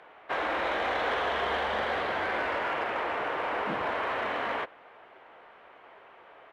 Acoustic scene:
street